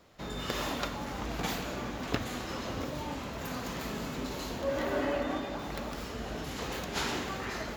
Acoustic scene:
restaurant